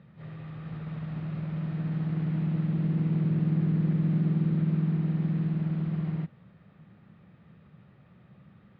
Spacecraft Ascent 02
Spacecraft taking off, ascending
Alien-Vehicle, Ascending, Science-Fiction, Sci-Fi, Spacecraft, UFO